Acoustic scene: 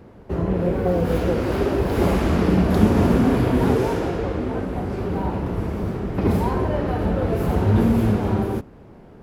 crowded indoor